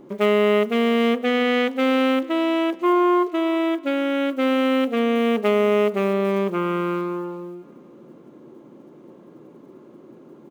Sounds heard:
wind instrument and woodwind instrument, musical instrument, music